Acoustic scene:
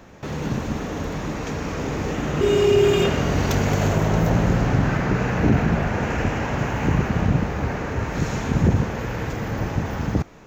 street